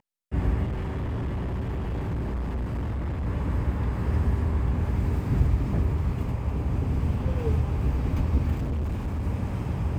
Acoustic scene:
bus